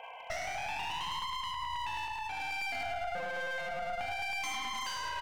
Xylophone only loop